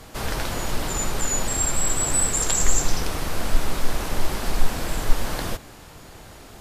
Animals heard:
Golden-crowned Kinglet